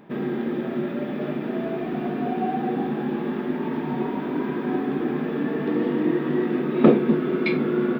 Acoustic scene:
subway